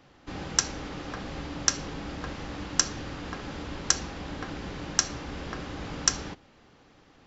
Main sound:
valve